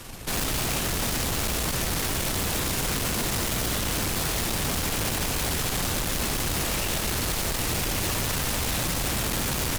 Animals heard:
Black-throated Green Warbler